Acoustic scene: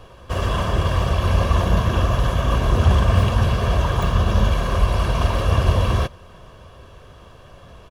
park